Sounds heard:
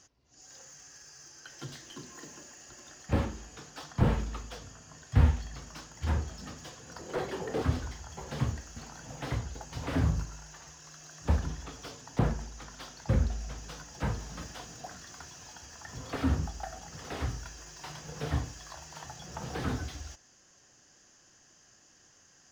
running water, wardrobe drawer open close